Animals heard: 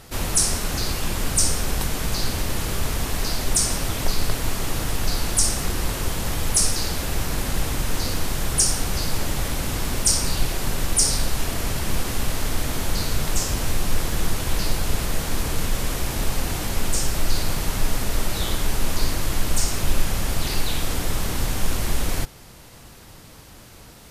Eastern Chipmunk